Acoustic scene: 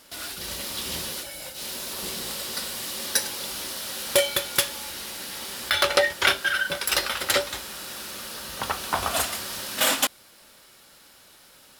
kitchen